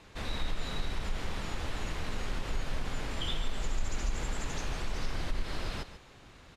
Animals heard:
Golden-crowned Kinglet, Mountain Chickadee, Western Tanager, Yellow-rumped Warbler